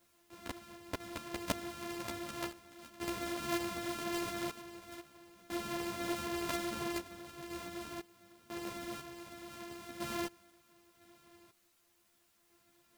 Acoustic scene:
subway